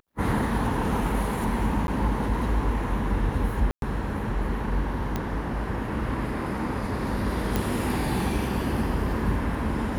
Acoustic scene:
street